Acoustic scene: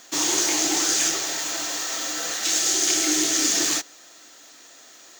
restroom